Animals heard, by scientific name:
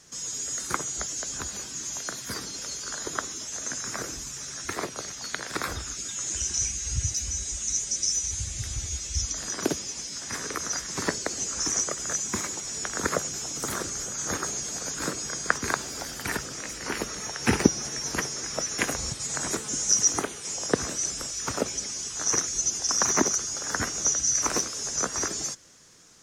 Thopha saccata